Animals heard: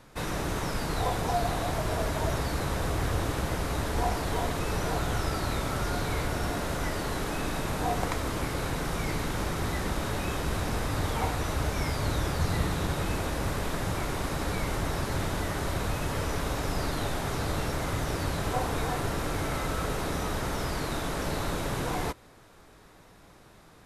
Rufous-collared Sparrow